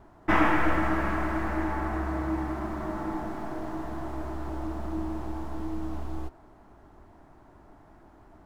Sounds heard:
gong, percussion, musical instrument, music